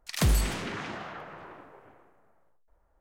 Recreation of the already iconic blaster sound from Officer K's handheld blaster in 'Blade Runner 2049'. I've layered a couple of rifle shots and applied some heavy compression along with other processing. I've layered the outcome with a processed 909 bass drum and compressed the whole thing again. The result: An ultra-heavy gun shot with lots of low-end.
Thanks to 'nioczkus' for one of the rifle layers.